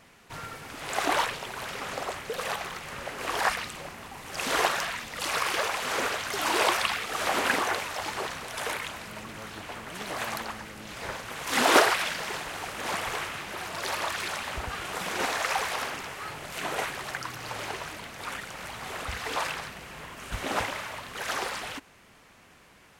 Duna River Beach ZOOM0002
beach, field-recording, Humans, Nature, Ocean, Peaceful, Peoples, River, sea, shore, soundscape, Spring, vast, water, waves, Wind